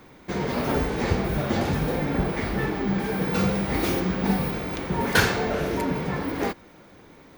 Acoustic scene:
cafe